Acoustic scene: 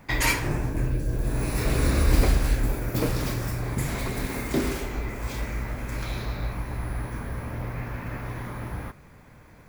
elevator